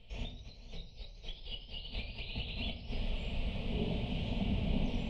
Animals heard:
Brown Woodland-Warbler